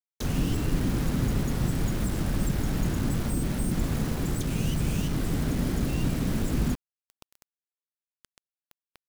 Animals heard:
Tufted Titmouse